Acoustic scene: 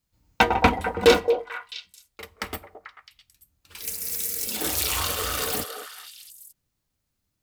kitchen